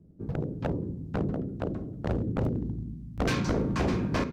Drums, special design, are tested.Basics.